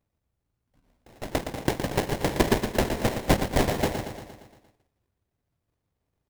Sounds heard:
bell